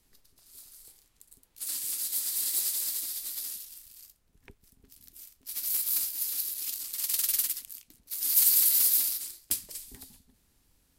Strange rattle
This is my rattle which I got when I was a child, in the party for kids. It is a nice souvenir of this times. It was recorded in a small room with Zoom H2N (XY).